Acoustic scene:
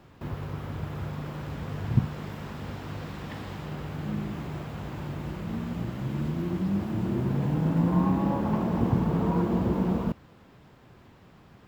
residential area